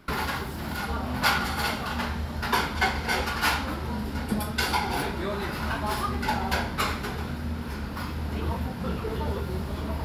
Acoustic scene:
restaurant